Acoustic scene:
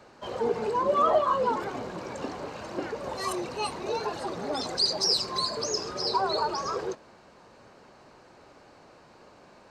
park